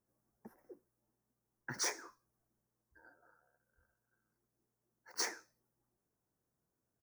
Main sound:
sneeze